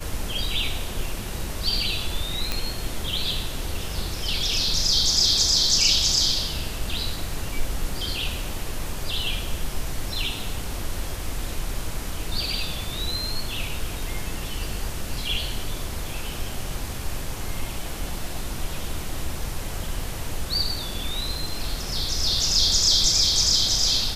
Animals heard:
Eastern Wood pewee, Hermit Thrush, Ovenbird, Red-eyed Vireo, Scarlet Tanager